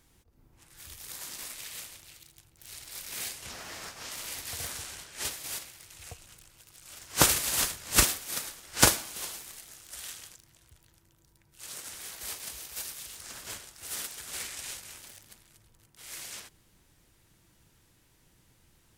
Me waving around a plastic bag.
bag, plastic, plastic-bag